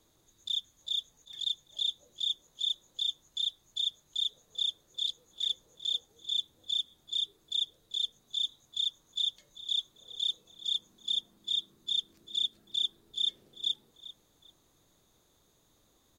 Crickets under the night sky Recorded on a Tascam dr-40 Recorder.
OWI, Insects, Crickets